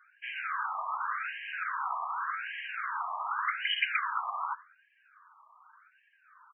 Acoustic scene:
park